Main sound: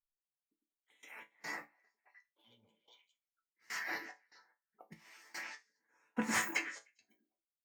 sneeze